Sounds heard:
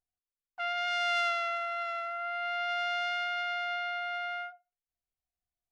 trumpet, brass instrument, musical instrument, music